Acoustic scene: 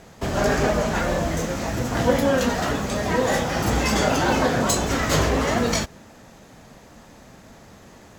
restaurant